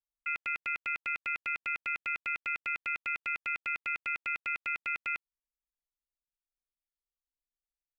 Off-hook tone
The sound the phones made in the USA when you left the phone off the hook for too long.
dial, dtmf, tone